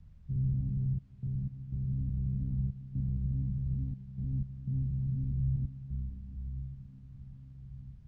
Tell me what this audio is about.
Space Pad
Created by layering strings, effects or samples. Attempted to use only C notes when layering. Strings with layered synth, bass, and a kind of sci-fi pulse.
Bass, Effect, Layered, Sci-Fi, Strings, Synth